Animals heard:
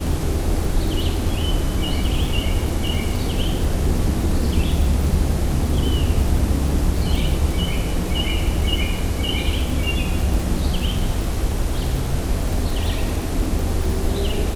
American Robin, Red-eyed Vireo